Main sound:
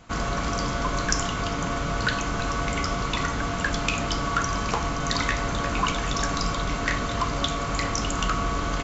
pump